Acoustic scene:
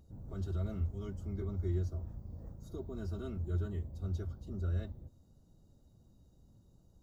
car